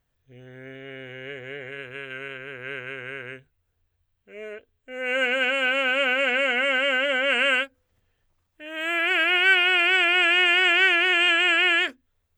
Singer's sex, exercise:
male, long tones